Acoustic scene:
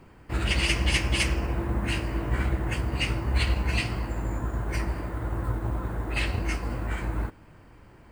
park